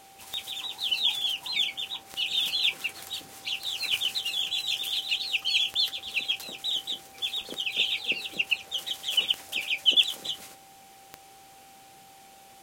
chicks in hen house low ceiling barn room crispy
room, low, ceiling, hen, chicks, house, barn